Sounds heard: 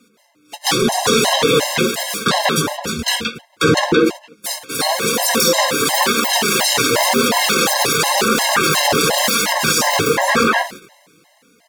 door open close, footsteps, wardrobe drawer open close